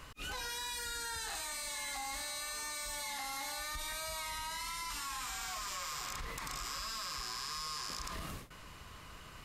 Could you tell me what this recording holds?
A horroble door creak in a large corridor.